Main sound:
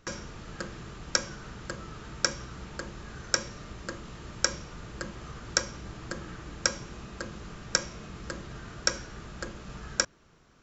valve